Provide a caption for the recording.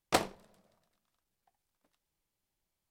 Beercrate being moved